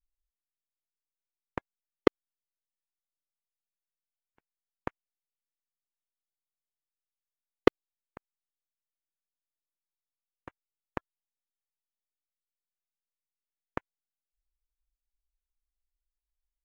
I particularly like the rhythm of the click, distorted without realizing the effect it would have. Serendipitous.
Have at it.